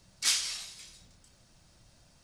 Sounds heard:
shatter, glass